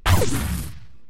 A pretty cheesy laser gun sound, created and manipulated from a zipper and sticky-tape and something else - I forget.
scifi, starwars, shoot, lazer, alien, gun, sci, sci-fi, laser, fi